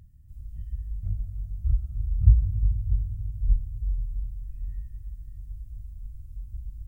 Bassy Ambient Sounds/Hits
A few noises created by hitting the mic and its surrounding surfaces, with a big boost of bass, normalised and reverbed. Created by Hjalmar for Red Moon Roleplaying.
ambient, bass, bassy, boom, dark, hits, low, noises